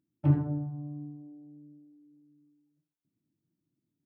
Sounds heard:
bowed string instrument, musical instrument, music